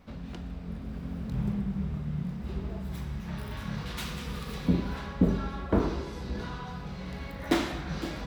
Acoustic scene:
restaurant